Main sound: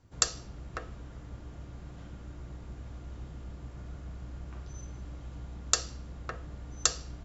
valve